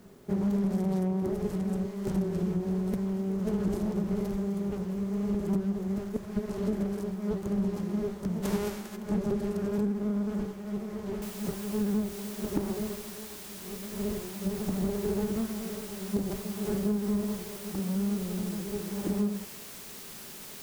The sound of a swarm of wild bees in the Altay forest. Zoom 2 in the center of the swarm. Bees fly around and sting windshield.
Altay, animals